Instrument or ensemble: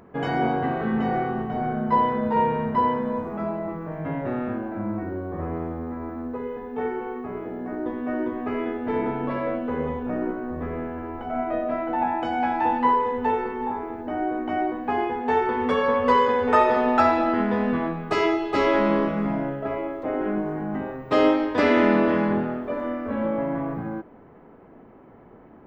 solo piano